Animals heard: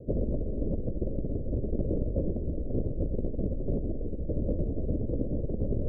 Cinnamon Bracken-Warbler